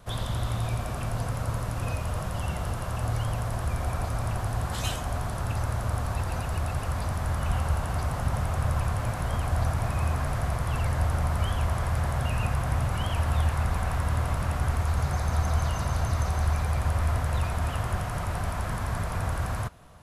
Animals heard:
American Robin, Common Grackle, Northern Flicker, Swamp Sparrow